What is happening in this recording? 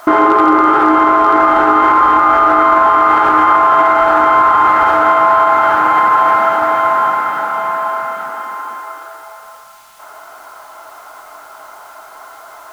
Space ambience: space hanger, space-airport atmosphere, sci-fi, alien sounds. Hard impact sounds, jet takeoff. Recorded and mastered through audio software, no factory samples. Made as an experiment into sound design, here is the result. Recorded in Ireland.
Made by Michaelsoundfx.